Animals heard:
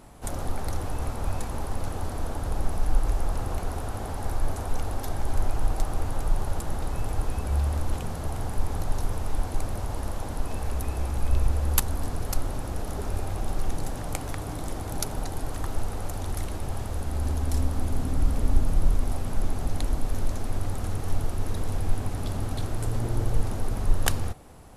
Tufted Titmouse